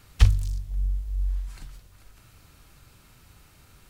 Balloon Bass - Zoom H2